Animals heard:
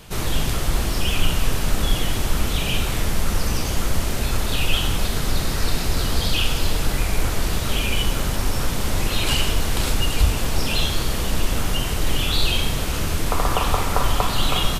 Ovenbird, Red-eyed Vireo, Winter Wren, Yellow-bellied Sapsucker